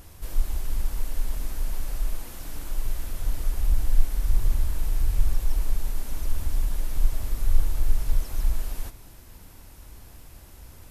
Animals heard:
American Pipit